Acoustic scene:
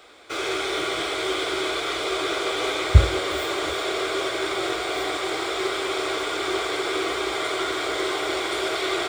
subway